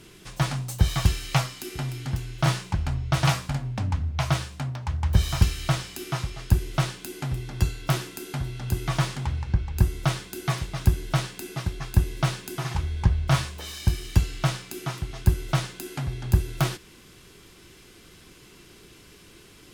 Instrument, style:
drum kit, jazz